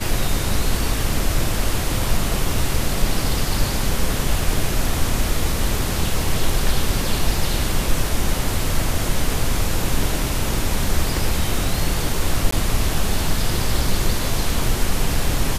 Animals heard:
Chestnut-sided Warbler, Eastern Wood pewee, Ovenbird